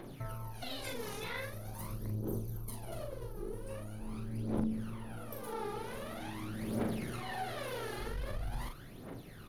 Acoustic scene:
subway station